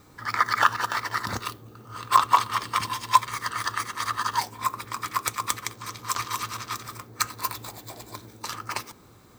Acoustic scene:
restroom